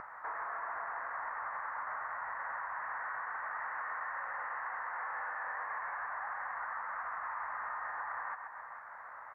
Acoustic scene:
street